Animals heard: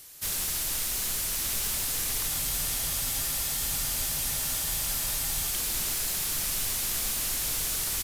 Black-throated Green Warbler